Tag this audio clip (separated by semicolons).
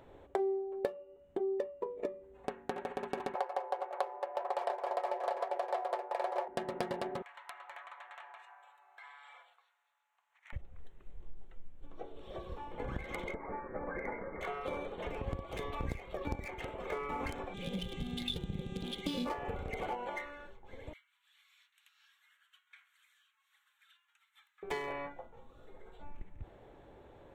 Banjo; instrument